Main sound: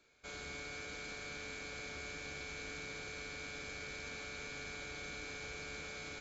pump